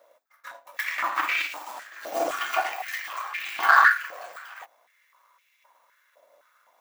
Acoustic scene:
restroom